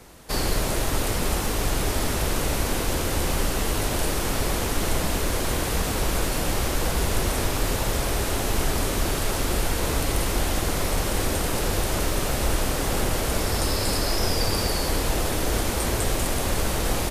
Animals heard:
Orange-crowned Warbler